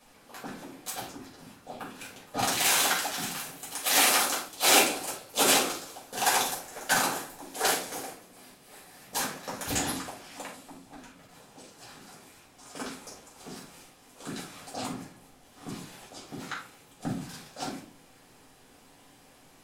Walking on thin ice
Walking gingerly over thin ice (on big puddle) on hiking trail in LaPine State Park/Oregon. Recorded on Sony NEX-7 mirrorless camera/Feb. 26, 2020.
cracking, crackling, footsteps, ice, winter